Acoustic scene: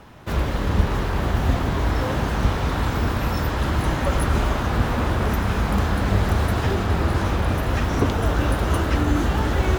residential area